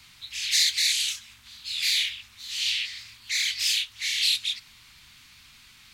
Kottarainen, parvi ääntelee / Starling, flock chirping in a tree, distant traffic (Sturnus vulgaris)
Parvi kottaraisia ääntelee, visertää puussa. Taustalla vaimeaa liikennettä. (Sturnus vulgaris).
Paikka/Place: Suomi / Finland / Vihti, Ojakkala
Aika/Date: 23.06.1999
Kottarainen, Linnut, Yle, Suomi, Finnish-Broadcasting-Company, Yleisradio, Lintu, Starling, Tehosteet, Birds, Field-Recording, Viserrys, Soundfx, Finland, Bird, Chirp